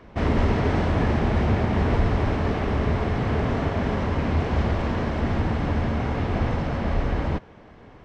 pociąg towarowy Poznań Starołęka 19.09.2018
19.09.2018: passing by cargo train, Poznan-Staroleka station, while waiting for the train to Łódź. Recorder zomm h1.
ambience, city, field-recording, noise, Poznan, railway, train, train-station